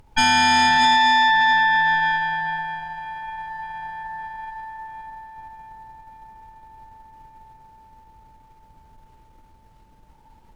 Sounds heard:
doorbell, door, domestic sounds and home sounds, alarm